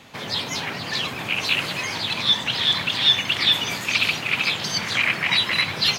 20100418.marshes.storm.02
second take of a stormy day in the marshes of Donana, with many bird calls (Black-winged Stilt, House Sparrow, Rooster, Coot, Great Reed Warbler and more), sound of rain drops, wind and distant thunder. Sennheiser MKH 60 + MKH 30 into Shure FP24 preamp, Olympus LS10 recorder. Mixed to mid/side stereo with free Voxengo plugin.
rooster, storm, warbler, marshes, field-recording, donana, ambiance, birds, thunder